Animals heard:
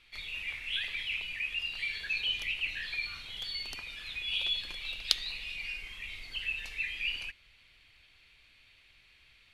Iiwi, Red-billed Leiothrix